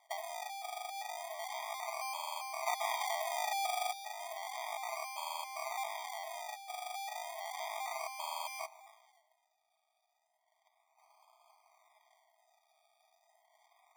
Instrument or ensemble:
accordion